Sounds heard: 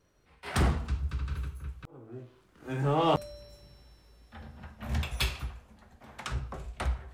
bell ringing, door open close, keychain, wardrobe drawer open close